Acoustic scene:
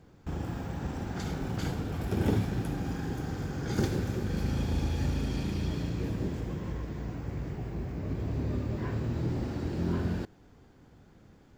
residential area